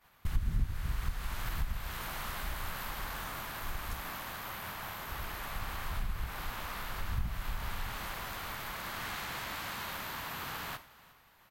wind in the autumn forest - rear